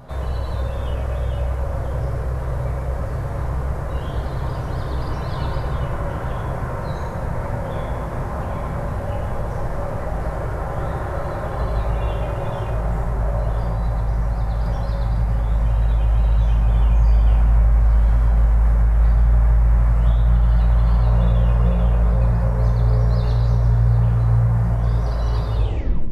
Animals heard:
Common Yellowthroat, Veery